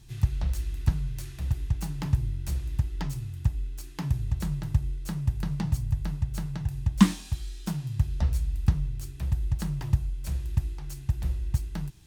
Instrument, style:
drum kit, jazz